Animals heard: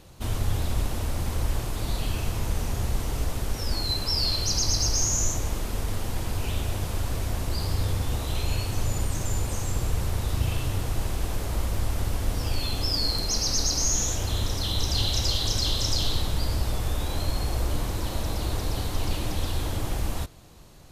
Black-throated Blue Warbler, Blackburnian Warbler, Eastern Wood pewee, Ovenbird, Red-eyed Vireo